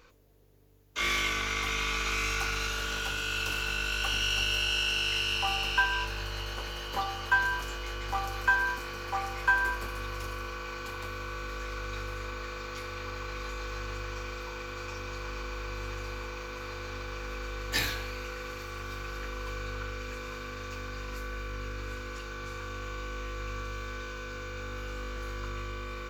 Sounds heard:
coffee machine, keyboard typing, phone ringing